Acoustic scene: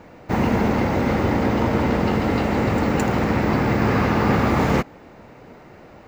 street